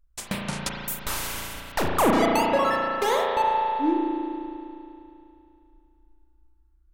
Po-33 Drum kit Arcade
(The Po-33 splits one sound file into a kit of 16 sounds. Hence why a sample pack like this is appreciated)
This one on the themes of 8bit/ arcade.
Processing was done to set : make the first kick beefier, normalized. And volume curve adjusted on a sample.
Hope you enjoy :)
8bit, samplepack, video-game, percussion, kit, arcade, chiptunes, po20, Pocket, po-20, drum, po33, po-33, Operator